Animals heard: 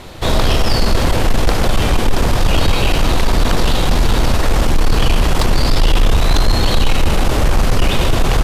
Eastern Wood pewee, Ovenbird, Red-eyed Vireo